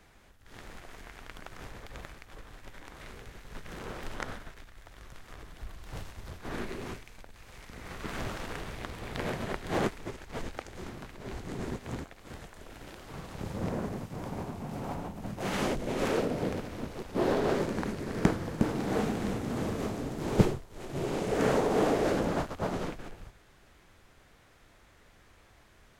Fabric Rustling
Making noises with textile. Recorded in XY-Stereo with Rode NT4 in Zoom H4.
cloth, clothing, fabric, nails, rustling, sand, scratching, texture